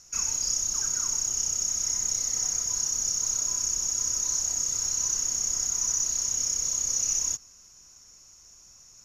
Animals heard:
Black-faced Antthrush, Buff-breasted Wren, Gray-fronted Dove, Thrush-like Wren, unidentified bird